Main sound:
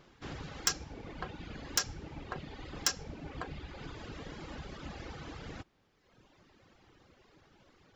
valve